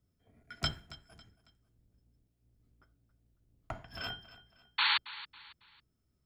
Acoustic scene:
kitchen